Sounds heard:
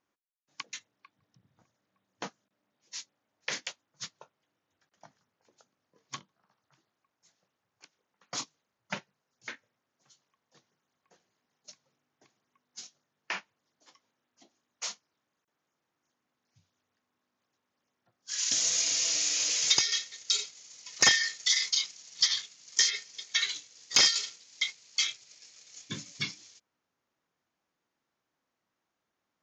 cutlery dishes, footsteps, running water